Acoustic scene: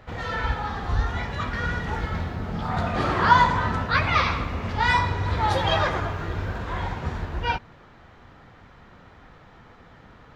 residential area